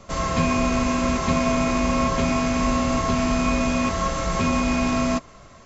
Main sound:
slide rail